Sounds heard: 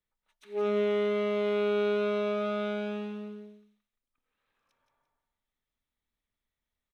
wind instrument and woodwind instrument, musical instrument, music